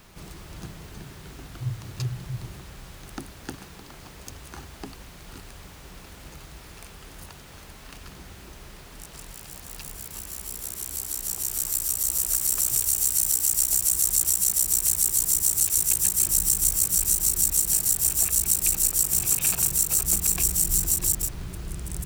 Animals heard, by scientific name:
Gomphocerippus rufus